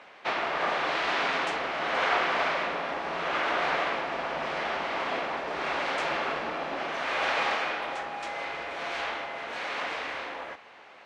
Elevator going down 2
A large (12 person) elevator located in an apartment building that was built as a hotel for the 1972 Olympic Games in Munich, Germany. There are four of these in the building, and they all rattle like nobody's business.
In this recording, in the beginning the doors close. Then the elevator travels down about ten floors with concerning rattling noises. The elevator is going to the ground floor so the ground floor chime can be heard as it stops. The recording ends abruptly because there were people in the lobby.
close, door, elevator, elevator-door, elevator-ride, lift, metal, open, Rattle, sliding-door